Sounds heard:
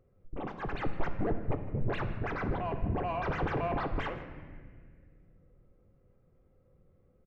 scratching (performance technique), musical instrument, music